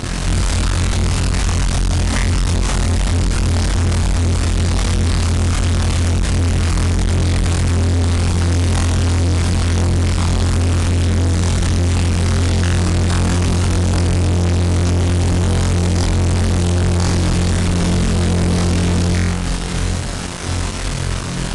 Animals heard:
Mourning Dove